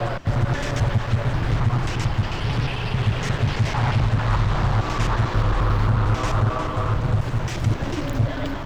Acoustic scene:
cafe